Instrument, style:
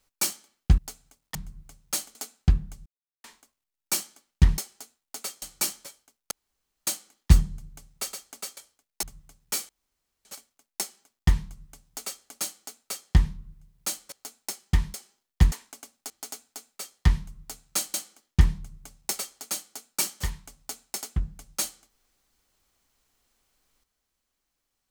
drum kit, reggae